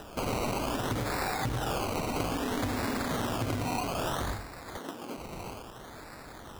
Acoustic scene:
kitchen